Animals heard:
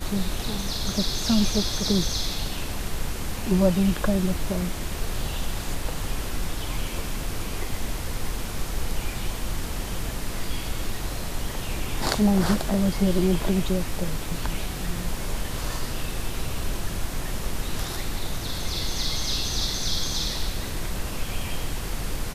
Ovenbird, Red-eyed Vireo